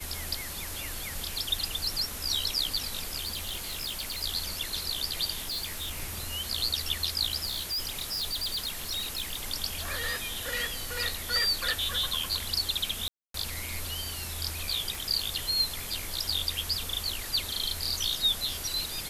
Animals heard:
Erckel's Francolin, Eurasian Skylark, Warbling White-eye